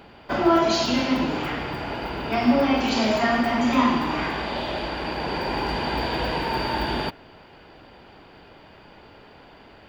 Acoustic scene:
subway station